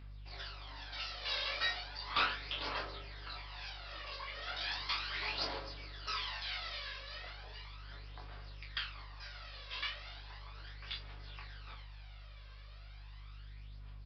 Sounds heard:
footsteps, running water